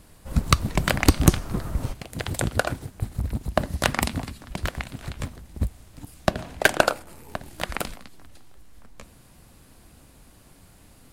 first soundscape made by pupils from Saint-Guinoux